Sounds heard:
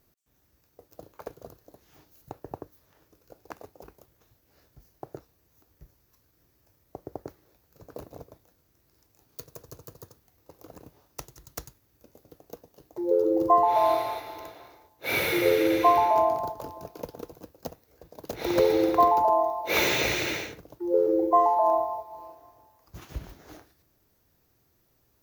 keyboard typing, phone ringing